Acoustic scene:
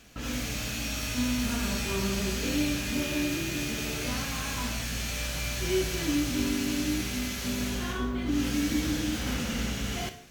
cafe